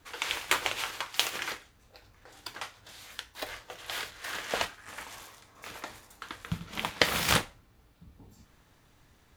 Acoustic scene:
kitchen